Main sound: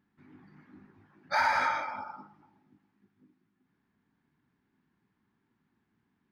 sigh